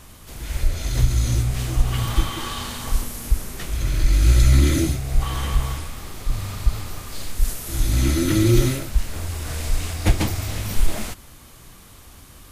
3/8/2011 - Fifth day
Night ambience in Albergue Acuario (Santiago de Compostela, Galicia, Spain). This sound (and the next one, Snoring Symphony part 3) are the second and third movements of the Snoring symphony of Camino de Santiago (and we would say one of the most representative sounds of the Camino).
This final part features much more calmed snores with a lot of breath (air).
The recording was made with a Zoom H4n. Like the recording of the first snoring symphony, there is a lot of background noise due to the low mic-recording level. We really need to get better in recording snoring symphonies!